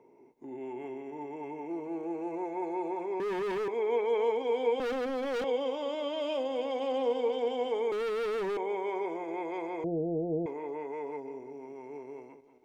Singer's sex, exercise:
male, scales